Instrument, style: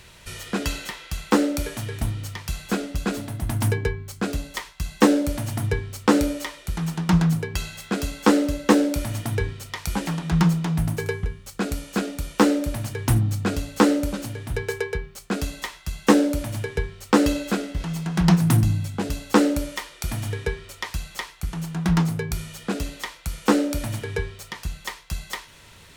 drum kit, latin